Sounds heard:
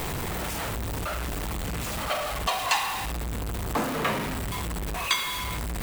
cutlery dishes